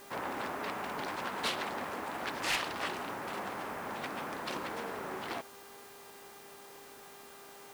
Walking through City Forest, Valdivia South of Chile
Walking through a small forest like park in Isla Teja, the city of Valdivia and south of Chile. Mostly steps in the autumn leaves, there are some cars passing heavily in the beginning (that might be present in the rest of the walk as well)
For the nature nerds:
I believe this small park in the middle of the city does not qualify as a Valdivian temperate rain forest ecosystem, it's name is "Parque Santa Inés" and it's next to Isla Teja's main avenue "Los Robles".